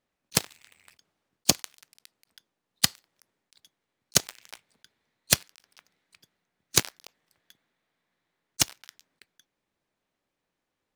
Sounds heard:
fire